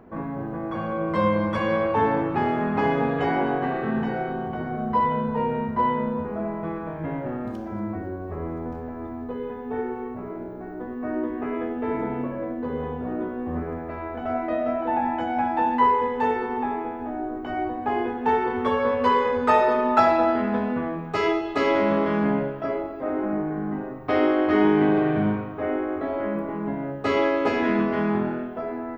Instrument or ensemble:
solo piano